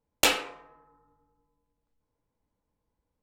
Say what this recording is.
a metal tray is struck with a metal ruler. recorded with a condenser mic. cropped and normalized in ReZound. grouped into resonant (RES), less resonant (lesRES), and least resonant (leaRES).